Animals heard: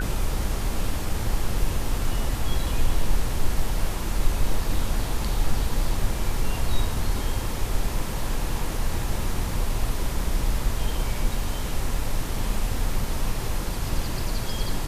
Hermit Thrush, Ovenbird